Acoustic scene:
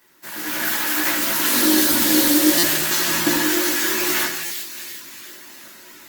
restroom